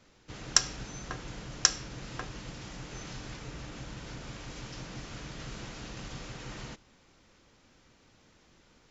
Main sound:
valve